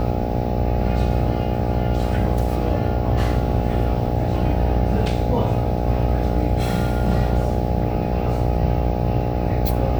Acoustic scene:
cafe